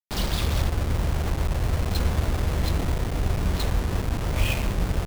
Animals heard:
American Robin, Black-capped Chickadee, Great Crested Flycatcher, Northern Waterthrush